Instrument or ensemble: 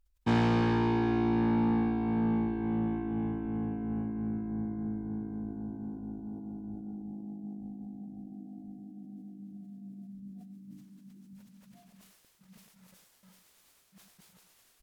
harpsichord